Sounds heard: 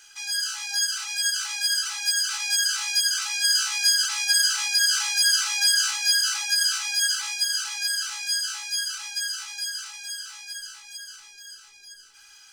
alarm